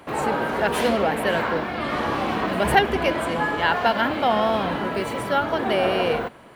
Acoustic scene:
crowded indoor